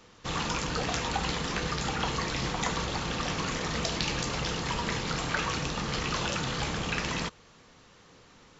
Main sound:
pump